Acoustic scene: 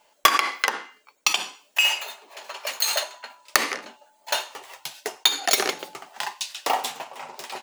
kitchen